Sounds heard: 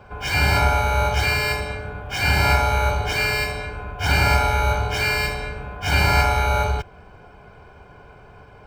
alarm